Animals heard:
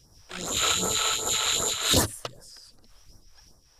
Blackburnian Warbler